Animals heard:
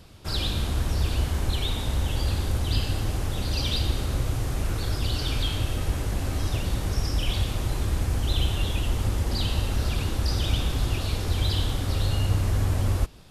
Red-eyed Vireo